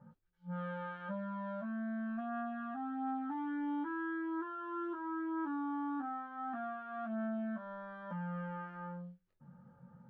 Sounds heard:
wind instrument and woodwind instrument, musical instrument, music